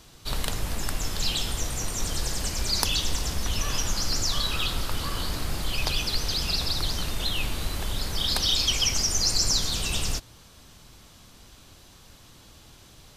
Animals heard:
Chestnut-sided Warbler, Mourning Warbler, Red-eyed Vireo, Tennessee Warbler, Yellow-rumped Warbler